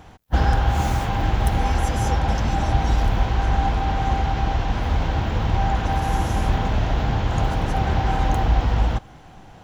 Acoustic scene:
car